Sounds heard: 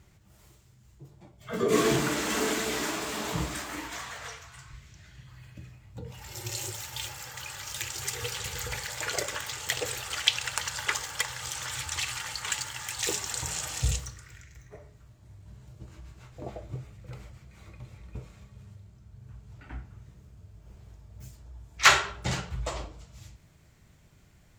door open close, running water, toilet flushing